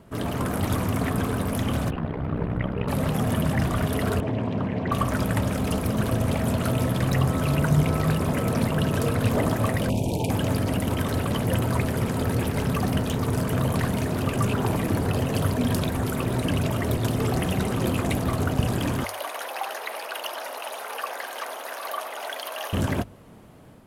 A small artificial lake at my uncle's backyard. Recorded with a Zoom H4n portable recorder.